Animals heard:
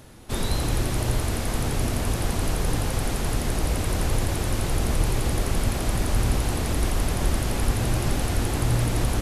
Eastern Wood-Pewee